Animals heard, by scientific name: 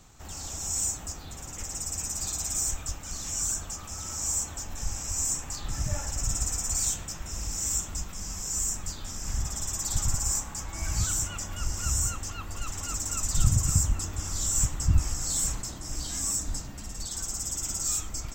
Amphipsalta zelandica